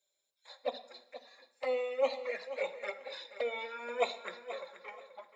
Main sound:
sigh